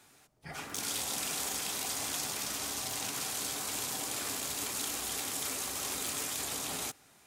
turning on tub
intermediate, class